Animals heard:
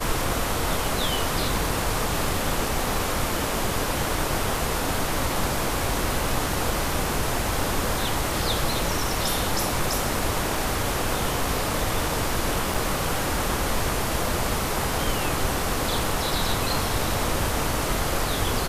Fox Sparrow, Ruby-crowned Kinglet